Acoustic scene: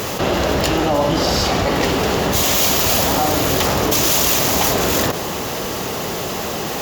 residential area